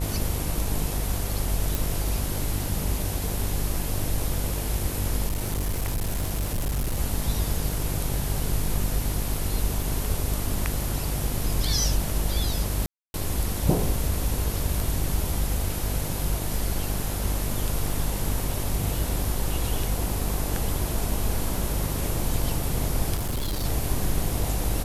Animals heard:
Hawaii Amakihi